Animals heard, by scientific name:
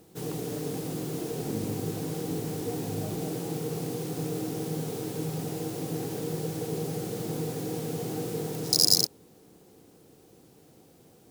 Pteronemobius lineolatus